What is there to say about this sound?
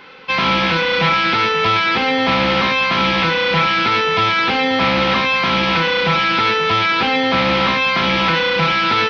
C Guitar Lead
95 BPM Guitar lead in C. 4 loop-able measures of electric lead guitar. Made in Soundtrap as a MIDI track.